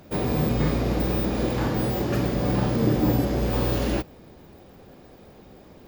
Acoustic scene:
cafe